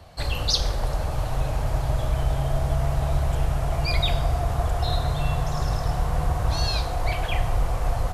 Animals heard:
Eastern Towhee, Gray Catbird